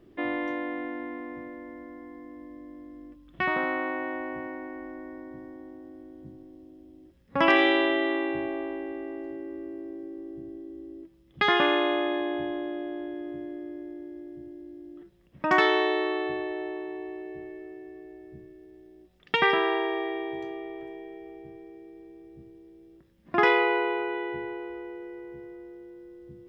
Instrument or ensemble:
electric guitar